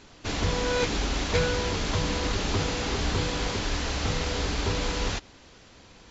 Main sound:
slide rail